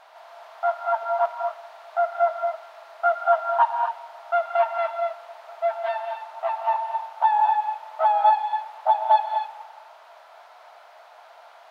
Swan at lake late at night
A whooper swan (Cygnus Cygnus) recorded autumn 2008 at Ojajärvi lake (Alajärvi, Finland) near midnight. It was dark, I did not actually see the swan, but it was right in front of me approximately 20-30 meters away. In the recording it is flying some 30-40 meters aside and then landing again on the water (you can hear a small "swoosh" in the end, just before the final notes).
There was no wind, so there is a nice echo. No extra echo added, there is only some eq, compression and noise reduction to make it as clear as possible and give you a glue of what a swan on a calm lake sounds like. (One can never quite catch it, you know.)
birds, birdsong, field-recording, lake, swan